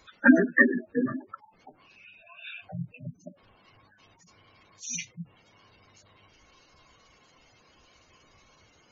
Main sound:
cough